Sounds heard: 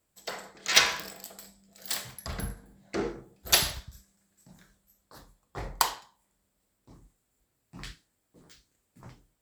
door open close, footsteps, keychain, light switch